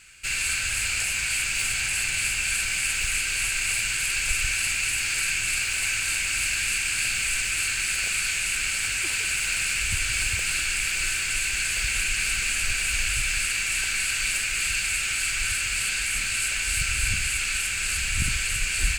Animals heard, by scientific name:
Psaltoda moerens